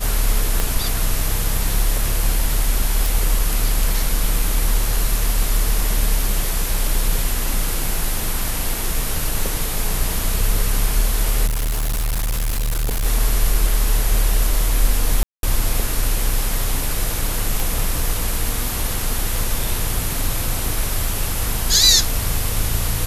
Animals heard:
Hawaii Amakihi